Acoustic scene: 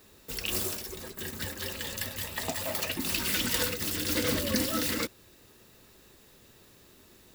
kitchen